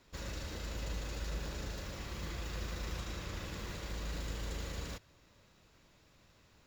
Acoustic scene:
street